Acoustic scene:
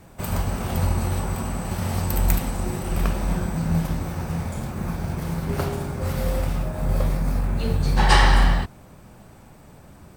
elevator